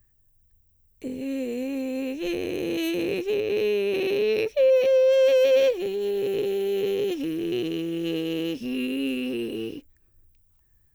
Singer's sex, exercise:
female, arpeggios